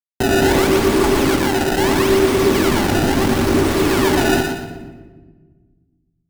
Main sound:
valve